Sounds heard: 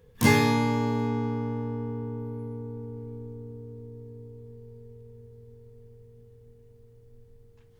acoustic guitar, guitar, plucked string instrument, musical instrument, music